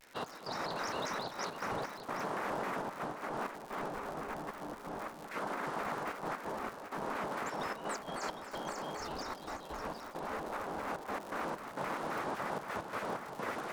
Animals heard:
American Goldfinch